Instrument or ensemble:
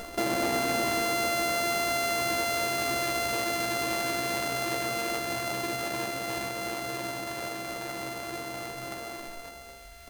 suspended cymbal